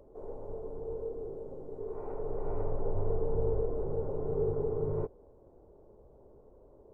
Short horror sound to add tension to a project. Created with a syntheziser and recorded with MagiX studio.
Like it?